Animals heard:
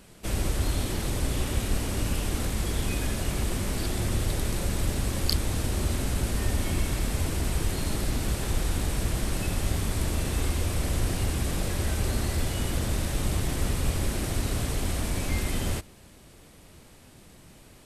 Eastern Wood-Pewee, Wood Thrush